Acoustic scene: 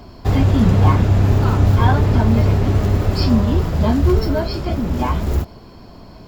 bus